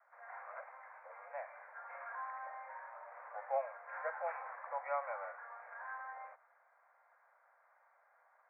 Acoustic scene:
restaurant